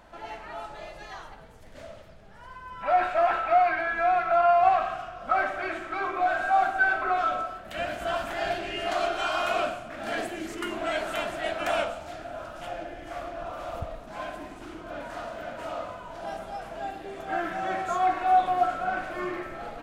Athens demo 2008
This is a demonstration I recorded in Athens, Greece in 2008.
People passing by and shouting against the police.
Made with and H4 recorder.
athens, 2008